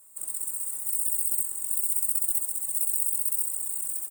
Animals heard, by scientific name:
Tettigonia viridissima